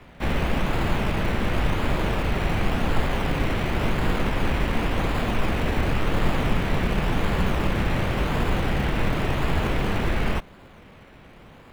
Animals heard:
Golden-crowned Kinglet